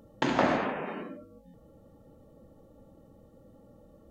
Pinch-beat
Bonks, bashes and scrapes recorded in a hospital at night.
hit, hospital, percussion